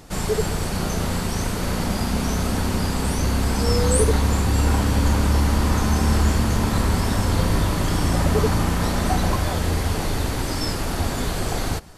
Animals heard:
Andean Motmot, White-tipped Dove